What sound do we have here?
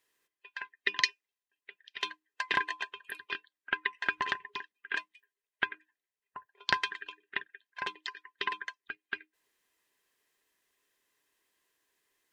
Rain flower bowl [Processed]
Recorded with a Hydrophone and a MixPre-6.
Heavily denoised in RX.
hydrophone, rain, recording